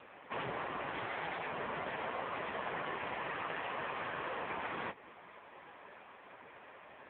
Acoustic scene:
residential area